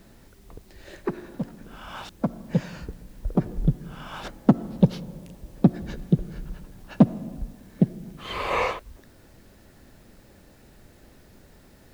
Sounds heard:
breathing, respiratory sounds